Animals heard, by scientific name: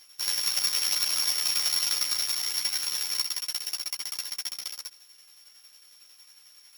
Conocephalus dorsalis